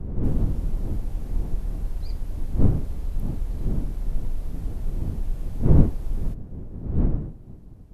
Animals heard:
Hawaii Amakihi